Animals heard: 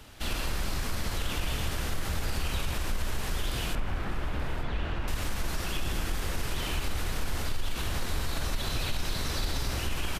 Ovenbird, Red-eyed Vireo